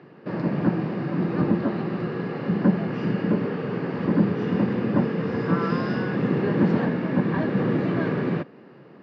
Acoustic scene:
subway